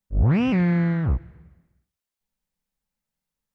Moon Fauna - 60
Some synthetic animal vocalizations for you. Hop on your pitch bend wheel and make them even stranger. Distort them and freak out your neighbors.
alien, animal, creature, fauna, sci-fi, sfx, sound-effect, synthetic, vocalization